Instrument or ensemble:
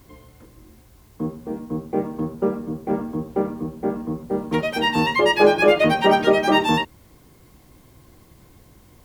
accompanied violin